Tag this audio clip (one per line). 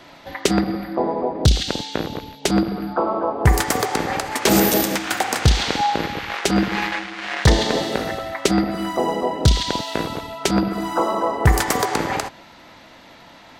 Dance
EDM
Electronic
Glitch
Music